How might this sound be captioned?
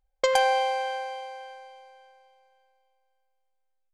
Simple Synth Jingle
A simple notification/jingle sound made with a synth plugin.
8-bit, arcade, chip, chippy, chiptune, jingle, retro, videogame